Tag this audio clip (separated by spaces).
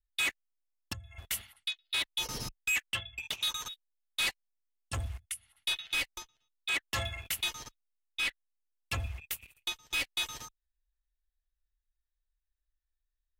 distorted loop percussion